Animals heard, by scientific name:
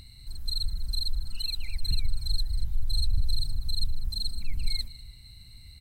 Gryllus campestris